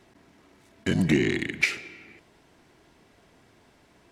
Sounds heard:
male speech and man speaking, speech, human voice